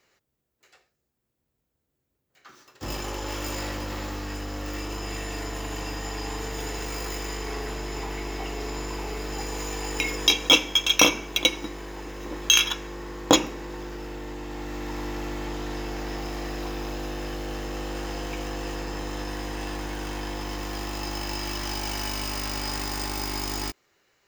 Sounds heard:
coffee machine, cutlery dishes